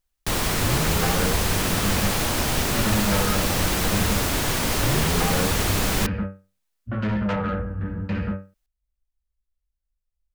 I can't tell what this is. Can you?
Pitching industrial bass loop (115bpm)
Loop made by putting a resonator with pitch automation and lots of other processing on the chopped up sound of dropping a pencil in a grand piano